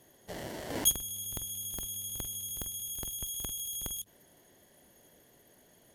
%Chip Mess1
The CPU of this keyboard is broken, but still sounding. The name of the file itself explains spot on what is expected.
homekeyboard, 16, sample, hifi, 44, from, lofi